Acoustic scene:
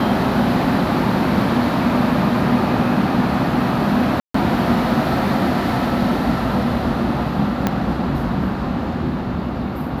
subway station